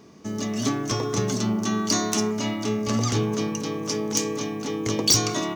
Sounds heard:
acoustic guitar, guitar, plucked string instrument, musical instrument, music